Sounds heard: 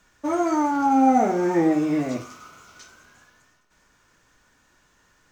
dog, domestic animals and pets, animal